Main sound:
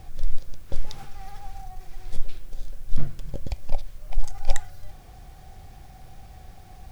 mosquito